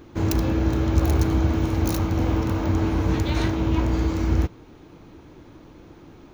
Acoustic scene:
residential area